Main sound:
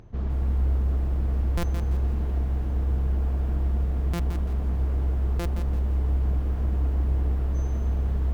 fan